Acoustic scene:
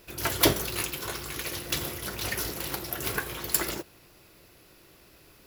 kitchen